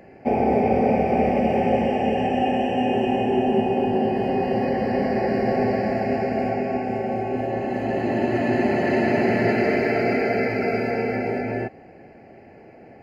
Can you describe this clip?
sons modificados 3
nature chicken resonator time-stretch pitch-shift sound-processing sound-effect
chicken, nature, pitch-shift, resonator, sound-effect, sound-processing, time-stretch